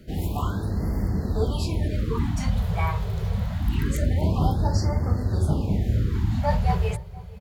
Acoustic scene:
subway